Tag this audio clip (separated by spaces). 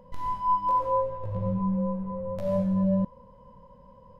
greeting bell alarms doorbell